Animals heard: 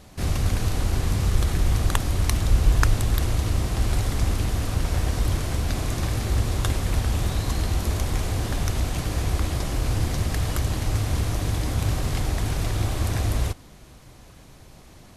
Eastern Wood-Pewee